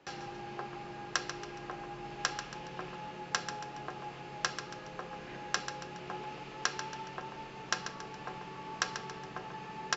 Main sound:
valve